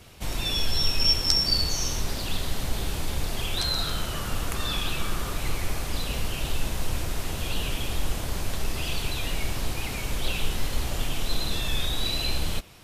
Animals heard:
American Crow, Black-throated Green Warbler, Blue Jay, Eastern Wood pewee, Red-eyed Vireo